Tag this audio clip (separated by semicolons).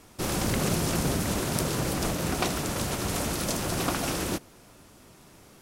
Hail; Lightning; Rain; Sirens; Storm; Thunder; Thunderstorm; Weather; Wind